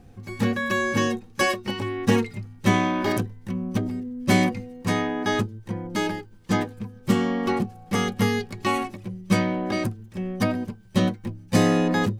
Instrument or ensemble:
acoustic guitar